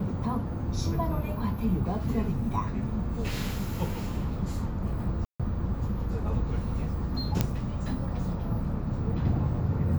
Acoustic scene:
bus